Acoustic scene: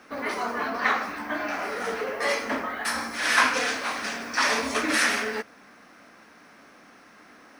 cafe